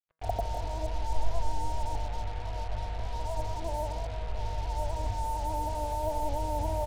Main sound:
mosquito